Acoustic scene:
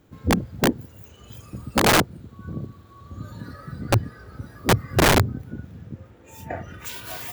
residential area